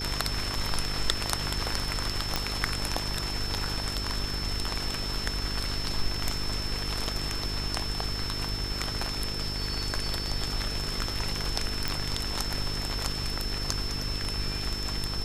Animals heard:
Broad-winged Hawk